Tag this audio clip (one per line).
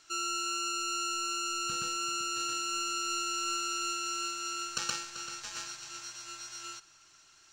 atmosphere
electro
mutant
illbient
movie
creepy
fear
ambient
drone
lab
dark
horror
monster
film
bakground
effect
pad
lead
abstract
noise
filter
criminal
cinematic
alien
drama
experiment
granular
ambience
bad
funk